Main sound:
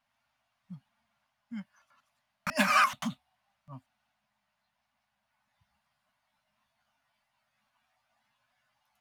sneeze